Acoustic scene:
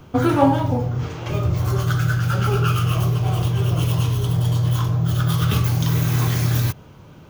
restroom